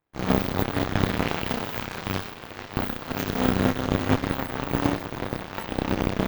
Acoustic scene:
bus